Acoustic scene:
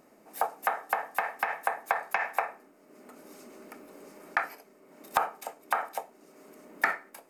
kitchen